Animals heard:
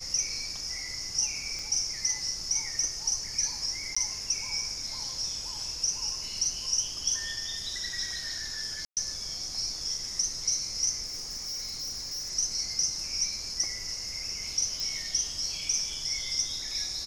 Black-faced Antthrush, Black-tailed Trogon, Dusky-capped Greenlet, Dusky-throated Antshrike, Hauxwell's Thrush, Long-winged Antwren